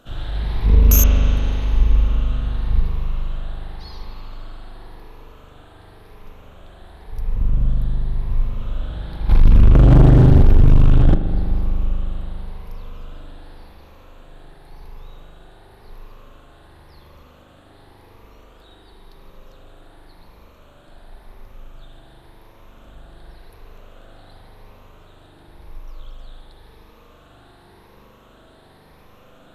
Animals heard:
Eurasian Skylark, Hawaii Amakihi